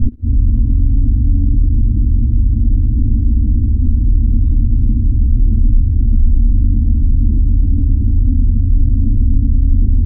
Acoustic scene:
bus